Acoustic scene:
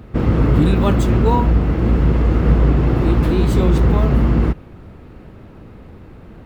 subway